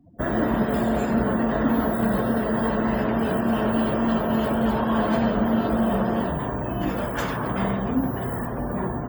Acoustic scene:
cafe